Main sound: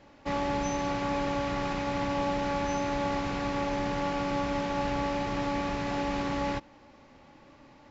fan